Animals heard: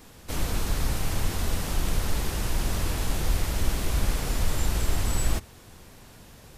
Golden-crowned Kinglet